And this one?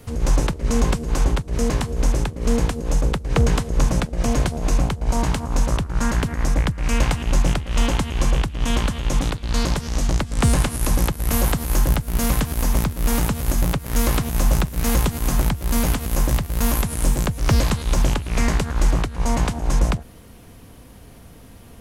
night club wave night loop by kk final
bassline-beat, club, club-beat, dance, techno, wave